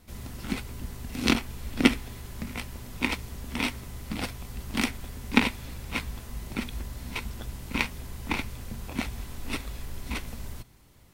I eat a carrot
In this royal jelly of acoustic artistic expression the creator, Me, eats a delicious, sweet and crisp carrot which was orange.
My chewing frequency varies from a big open chew, where I bite off a piece of carrot and make this piece more little with the help of my teeth and my tongue many times, to 2 or even 3 bite offs of carrot pieces.
This phenomenon comes from randomly occurring variations in human chewing habits.
Now it colors my poop orange thanks to carotene.
Additionally I now can see better in the dark thanks to the tremendous amount of vitamin A carrots have.
I recorded it with my USB Microphone S01U from Samsung in Ableton Live.
Thank your for your interest.
carrot, chewing, delicious, eat, eating, orange, vegetable